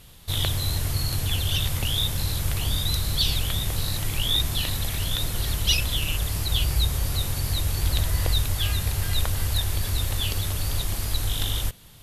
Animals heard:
Erckel's Francolin, Eurasian Skylark, Hawaii Amakihi